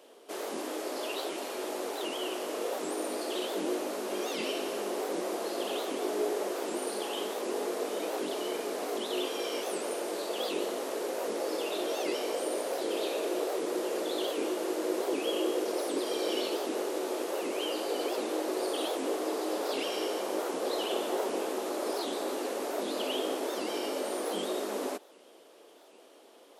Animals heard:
Blue Jay, Red-eyed Vireo, unidentified bird